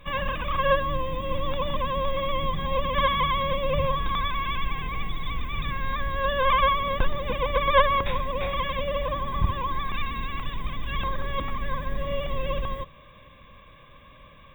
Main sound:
mosquito